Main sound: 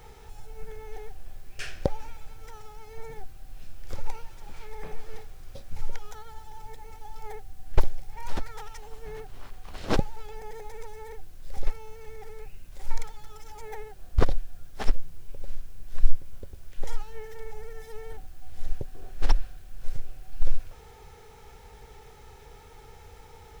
mosquito